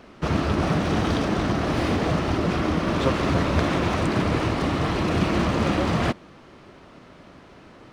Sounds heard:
boat and water vehicle, vehicle